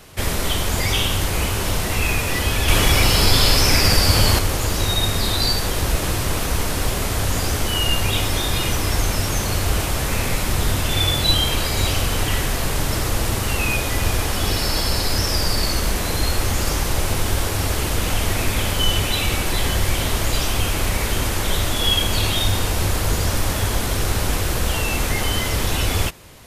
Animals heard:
Black-headed Grosbeak, Hermit Thrush, Hermit Warbler, Orange-crowned Warbler, Pacific-slope Flycatcher